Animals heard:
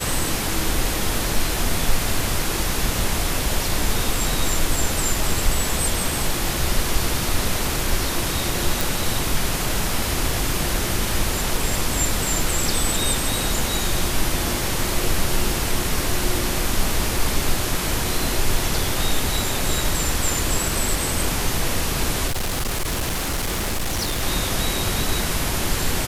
Golden-crowned Kinglet, Mountain Chickadee